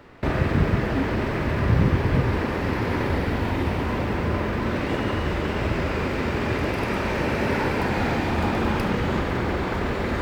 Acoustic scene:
street